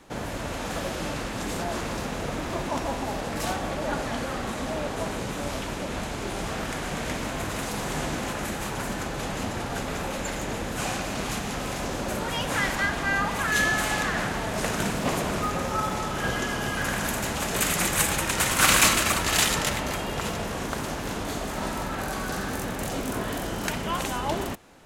BKK airport with announcement
Bangkok airport departure lounge with announcement in Thai.